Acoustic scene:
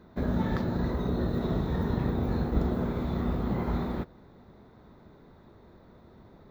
residential area